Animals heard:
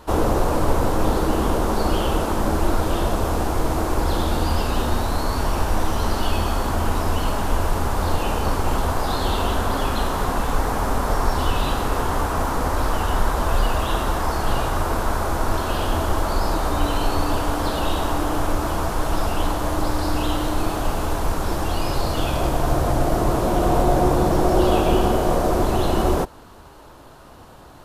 Black-throated Green Warbler, Eastern Phoebe, Eastern Wood pewee, Red-eyed Vireo, Scarlet Tanager